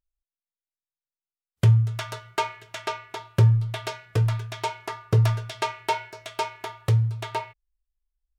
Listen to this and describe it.
03.Kalamatianos variations
This is a widely spread Greek rhythm and dance. Most commonly notated as a 7/8 rhythm. The name originates from an area in Peloponisos. This recording contains some variations.
Musician: Kostas Kalantzis.